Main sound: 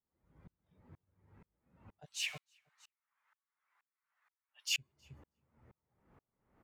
sneeze